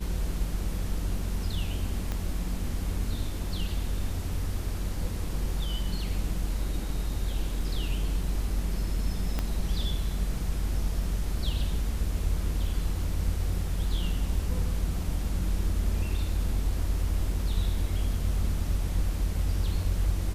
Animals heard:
Black-throated Green Warbler, Blue-headed Vireo, Winter Wren